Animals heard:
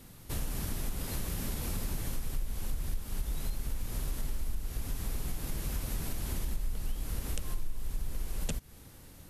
Hawaii Amakihi